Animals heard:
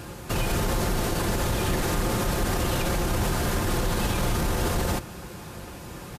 Red-eyed Vireo